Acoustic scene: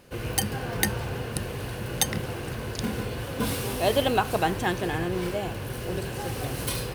restaurant